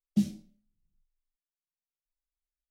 fat snare of god 016
This is a realistic snare I've made mixing various sounds. This time it sounds fatter
drum, fat, kit, realistic, snare